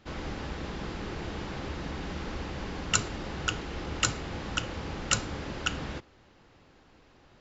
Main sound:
valve